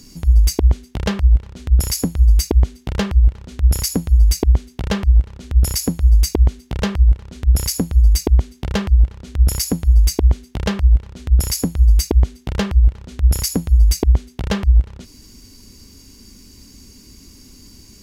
shot sound 1-Audio
ambient, effect, minimal, musical, sound, sound-design, tech